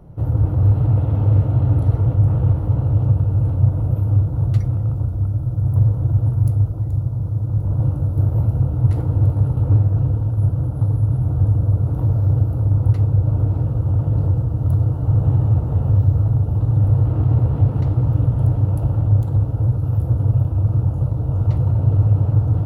Opening up Woodburn door, flame whoosh building